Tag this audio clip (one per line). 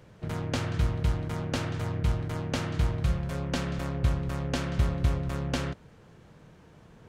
130-bpm
ambient
atmosphere
bird
dance
drum-loop
electro
electronic
groovy
improvised
loop
loopable
music
percussion-loop
pipe
rhythmic
sad
synth
woman